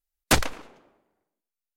gun-gunshot-02
soldier, shoot, army, military, training, shooting, war, live-fire, weapon, gun, firing